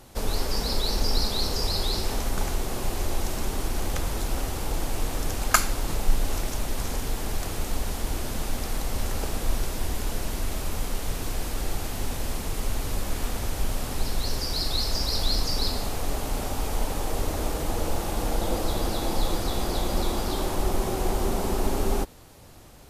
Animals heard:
Common Yellowthroat, Ovenbird